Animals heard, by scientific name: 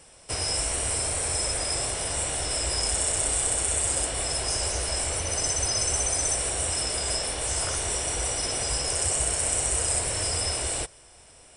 Phyllomedusa distincta